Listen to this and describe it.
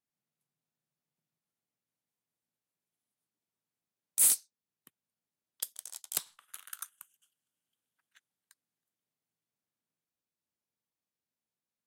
Opening a soda can
soda-tab, opening-soda-can, pop-a-top